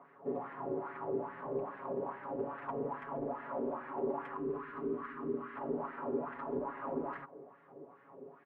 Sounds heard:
accelerating and revving and vroom, engine